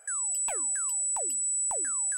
110 bpm FM Rhythm -12
A rhythmic loop created with an ensemble from the Reaktor
User Library. This loop has a nice electro feel and the typical higher
frequency bell like content of frequency modulation. Very high
frequencies make this loop rather experimental. The tempo is 110 bpm and it lasts 1 measure 4/4. Mastered within Cubase SX and Wavelab using several plugins.